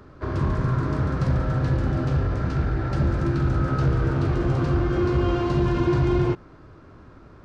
Blood Cult
Go nuts, sacrifice a goat xx
Foreboding, Suspenseful, tense, trance, Viking